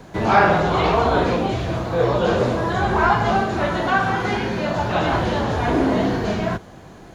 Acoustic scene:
restaurant